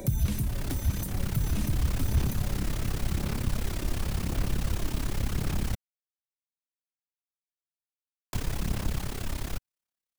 Hip hop loop
Just a small loop that I created in FL Studio 9 (demo). It's supposed to be sort of like a hip-hop beat thing.
loop, hip-hop